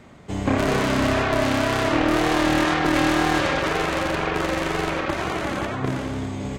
A three note bass line with noise. Principle notes are C, D#, F#. This means it doesn't easily fit in a major or minor key, but it would work in something largely in C minor or F# minor. This sample has a tale that fades out.
Electronic, Noise, Music, Bass